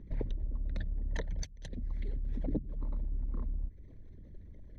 car seatbelt 2
Honda CRV, interior, seat belt being fastened. Recorded with a Zoom H2n.